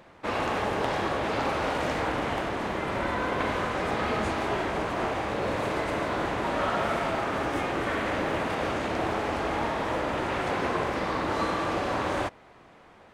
StructureLarge internal ambience - children in distance
airport, ambience, atmosphere, building, crowd, hall, large-building, large-space, mall, murmur, outdoors, people, school, shopping-centre, station